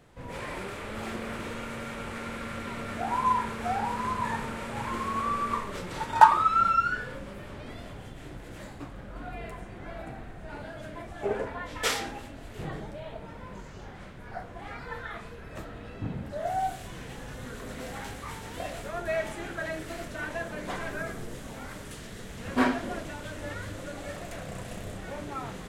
India small street neighbourhood voices
India , Kolhapur the ambiance of a small street. Voices, housework noises.
Schoeps ORTF